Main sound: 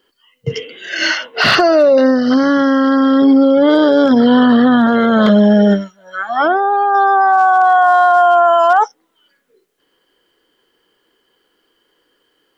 sigh